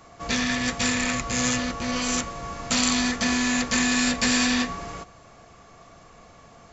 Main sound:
slide rail